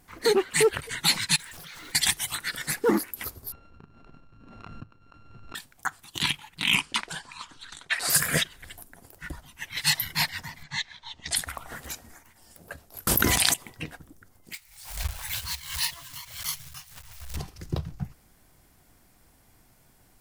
Two puppies playing, recorded close with a Tascam DR-40
yelp, whimper, puppy